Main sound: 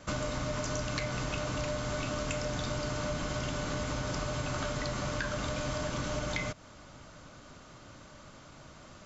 pump